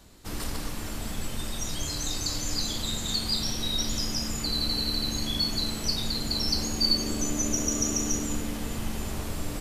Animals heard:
Blackburnian Warbler, Golden-crowned Kinglet, Winter Wren